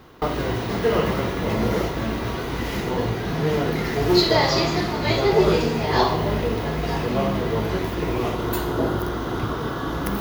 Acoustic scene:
cafe